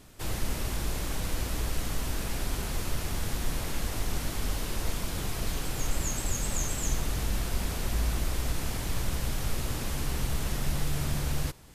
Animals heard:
Black-and-white Warbler